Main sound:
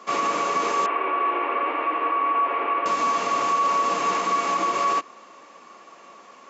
fan